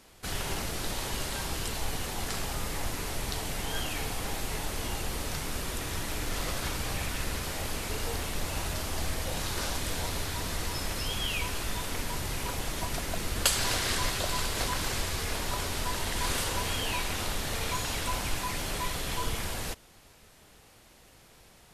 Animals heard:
Yellow-rumped Tinkerbird